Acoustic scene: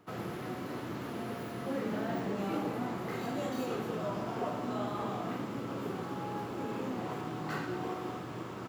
crowded indoor